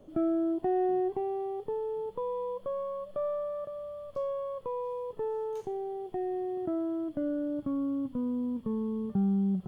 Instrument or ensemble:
electric guitar